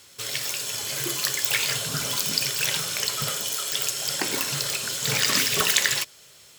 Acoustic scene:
restroom